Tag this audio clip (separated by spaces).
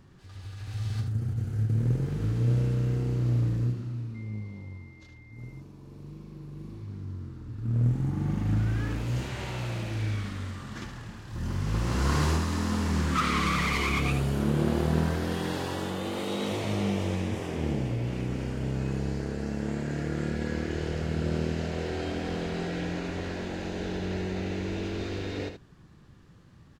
Autoilu Cars Field-Recording Finland Tehosteet Yle Yleisradio